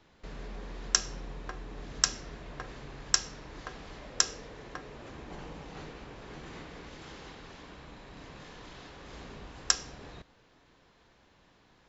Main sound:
valve